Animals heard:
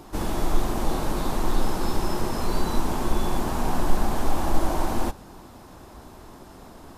Black-capped Chickadee, Black-throated Green Warbler, Ovenbird